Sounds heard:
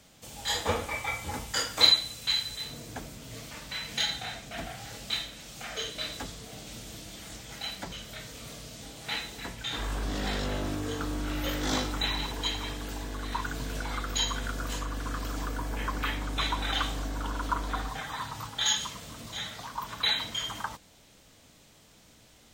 coffee machine, cutlery dishes, running water